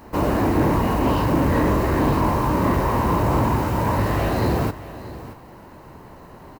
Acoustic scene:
park